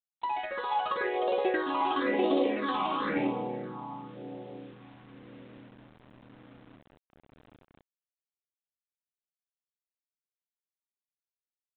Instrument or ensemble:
dan tranh